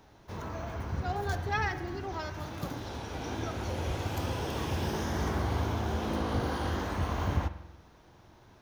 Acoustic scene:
street